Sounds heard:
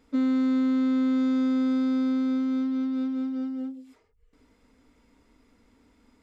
wind instrument and woodwind instrument, musical instrument, music